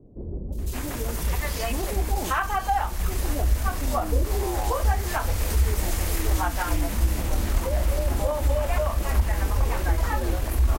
0186 Yeongdeungpo Market
Market. People talking in Korean, walking and doing things.
20120215
field-recording, voice, seoul, steps, korean, korea, water